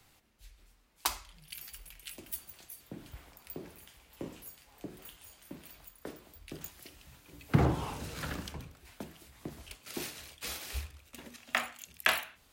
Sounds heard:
footsteps, keychain, light switch, wardrobe drawer open close